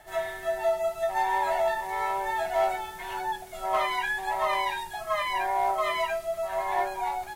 Random playing of noisy violin phrases with the great kazoo.
violin, random, phrase, noise